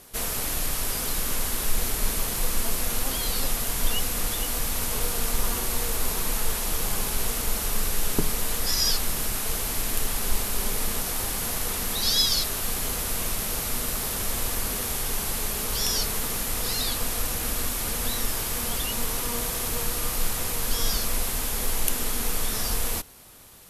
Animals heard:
Hawaii Amakihi